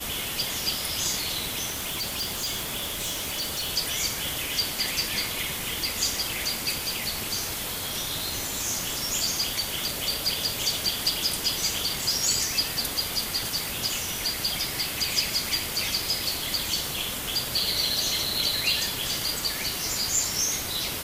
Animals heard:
Gray Apalis